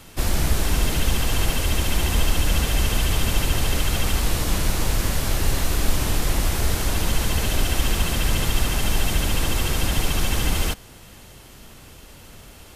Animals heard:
Red-breasted Nuthatch